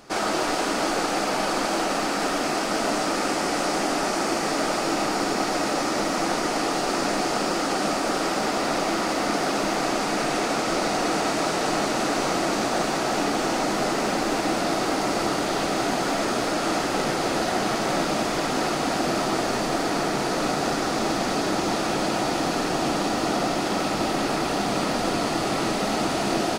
KETTLE BOIL L
Stereo Recording of A Kettle Boiling_L_Some Background noise
Kettle, boil, boilingwater